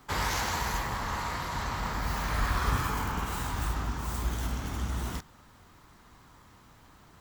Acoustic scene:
street